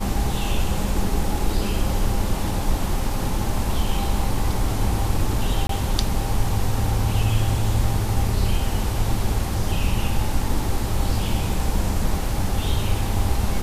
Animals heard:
Red-eyed Vireo